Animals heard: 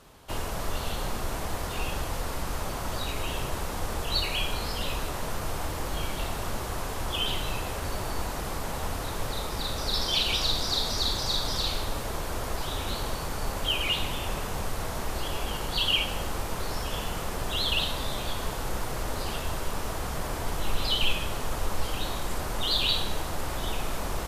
Ovenbird, Red-eyed Vireo